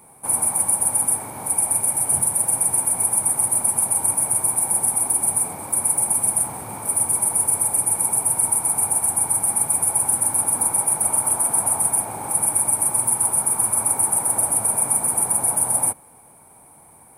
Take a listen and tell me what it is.
Cricket in tree, train
Recording of the Prague ambiance in the evening.
Recorded at night in august, on the Prague periphery. Crickets, cars, trams in distance, sirens, some hits, 2 trains in distance passing by.
Recroded with Sony stereo mic on HI-MD
amb, city, cricket, evening, night, prague, praha